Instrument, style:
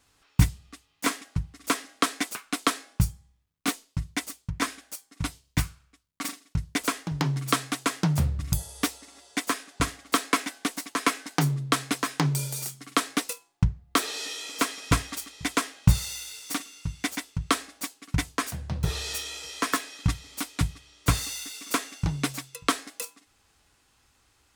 drum kit, neworleans